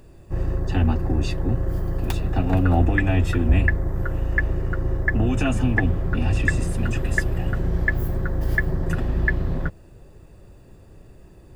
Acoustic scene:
car